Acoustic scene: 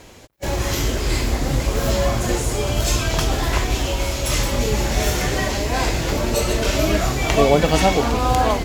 restaurant